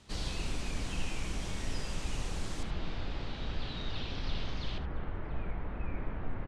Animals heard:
American Robin, Black-throated Blue Warbler, Black-throated Green Warbler, Ovenbird, Tufted Titmouse